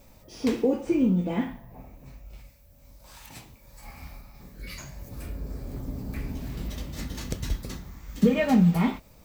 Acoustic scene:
elevator